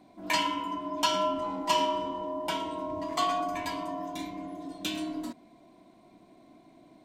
THAILAND WAT PHRATHAT DOI SUTHEP BELLS
Bells recorded in Wat Phrathat Doi Shutep, temple near Chiang Mai in Thailand, december 2012.